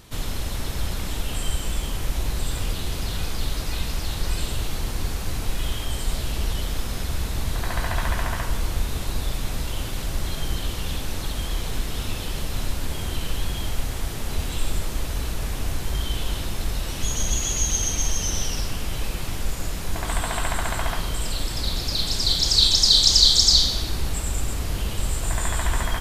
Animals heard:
American Robin, Blue Jay, Dark-eyed Junco, Downy Woodpecker, Ovenbird, Red-breasted Nuthatch, Red-eyed Vireo, Unknown